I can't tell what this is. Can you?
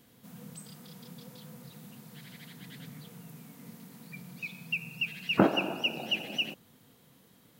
part of the '20070722.pine-woodland' pack that shows the changing nature of sound during a not-so-hot summer morning in Aznalcazar Nature Reserve, S Spain. Trailing numbers in the filename indicate the hour of recording. This sample was recorded in a particularly sweet spot and includes many close bird calls (mostly warblers, jays and Black Kite), noise of breeze on trees, distant gunshots, distant motorbikes. Insects begin to be very active and fly by the mics, but no cicadas yet.